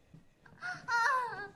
a short moan
female, feminine, human, moan, moans, pleasure, scream, woman, women